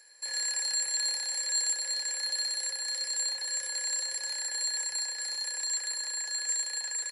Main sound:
alarm